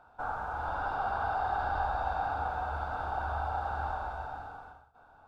A ghostly inhale and exhale I made myself and edited in Audacity.
halloween, inhale